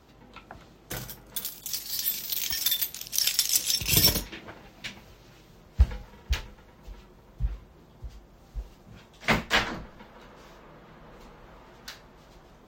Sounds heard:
footsteps, keyboard typing, keychain, window open close